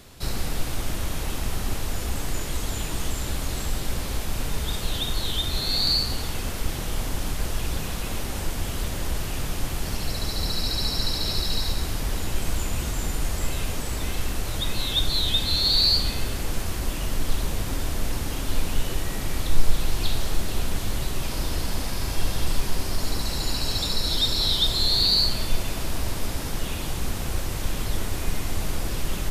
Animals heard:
Black-throated Blue Warbler, Blackburnian Warbler, Ovenbird, Pine Warbler, Red Squirrel, Red-breasted Nuthatch, Wood Thrush